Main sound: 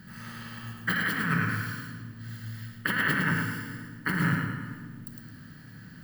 throat clearing